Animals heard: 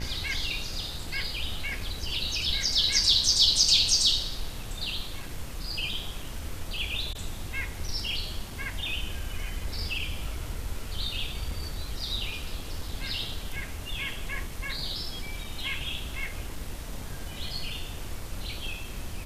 Black-throated Green Warbler, Ovenbird, Red-eyed Vireo, White-breasted Nuthatch, Wood Thrush